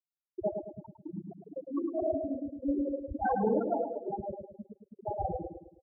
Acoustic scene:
subway station